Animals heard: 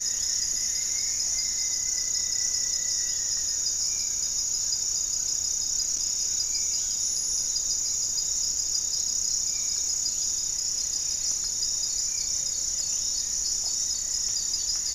Amazonian Trogon, Black-faced Antthrush, Buff-breasted Wren, Goeldi's Antbird, Gray-fronted Dove, Rufous-fronted Antthrush, Spot-winged Antshrike